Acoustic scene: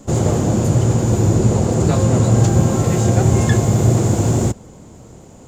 subway station